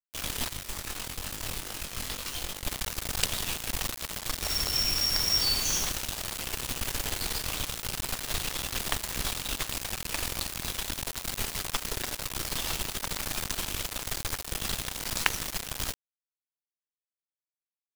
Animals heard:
Black-throated Green Warbler, Red-eyed Vireo